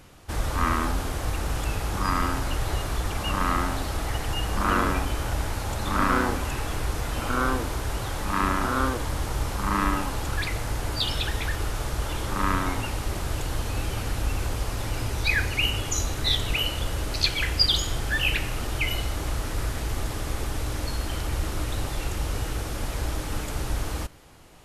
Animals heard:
Gray Catbird